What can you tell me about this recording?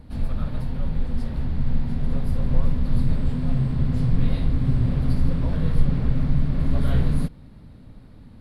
201002062200-Fahrt-U-Bahn
Binaural recording. Used in-ear microphones. It's the ambient sound I recorded riding a subway train in Munich.
binaural, field-recording, germany, munich, ride, subway, train